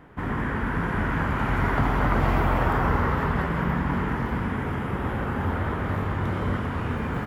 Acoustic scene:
street